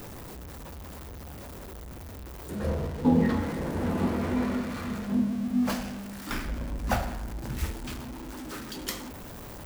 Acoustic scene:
elevator